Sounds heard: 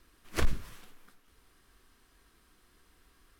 whoosh and swoosh and swish